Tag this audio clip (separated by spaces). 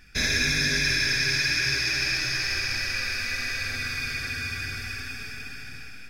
male human slow cold sneeze slowmotion processed